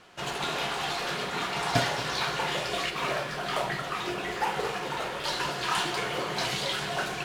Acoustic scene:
restroom